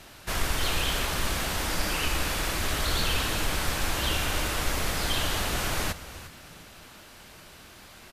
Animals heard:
Red-eyed Vireo